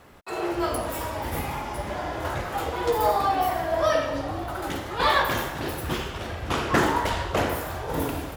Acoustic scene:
restaurant